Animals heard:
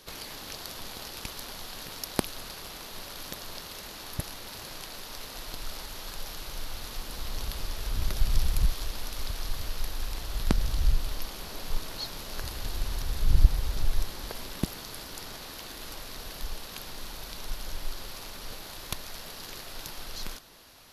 Hawaii Amakihi